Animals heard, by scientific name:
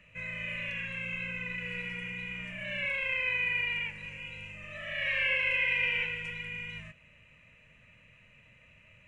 Ameerega picta, Physalaemus albonotatus